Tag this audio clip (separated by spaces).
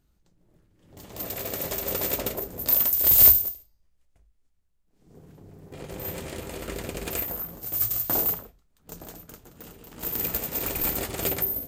floor rusty chain quiet dark muffled dungeon drag metal squeak vent